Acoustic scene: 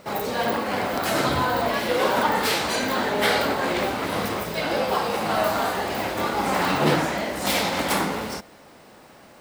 cafe